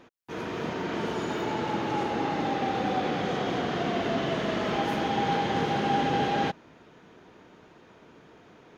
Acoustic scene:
subway station